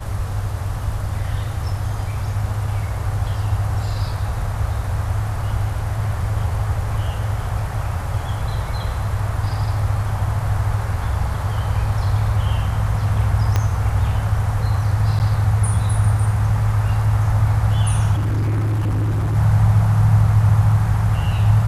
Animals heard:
Gray Catbird, Veery, unidentified bird